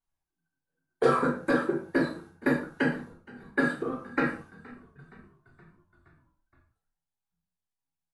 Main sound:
cough